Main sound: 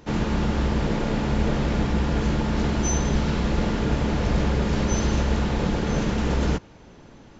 fan